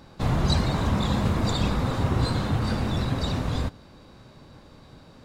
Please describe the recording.
I only just caught this. The sound of a freight train passing through Port Augusta - South Australia,. And then it is gone.
Recorded onto a Zoom f4 with two sennheiser mics arranged in an MS setup.